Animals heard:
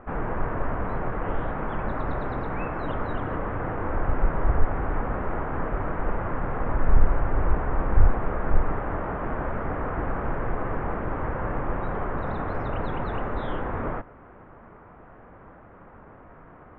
Fox Sparrow